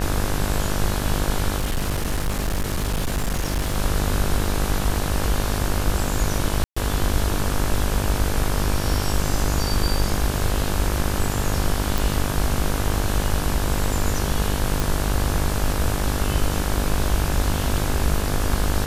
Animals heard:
Black-capped Chickadee, Black-throated Green Warbler, Brown Creeper, Red-eyed Vireo